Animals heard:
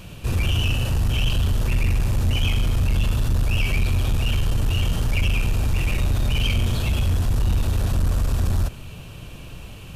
American Robin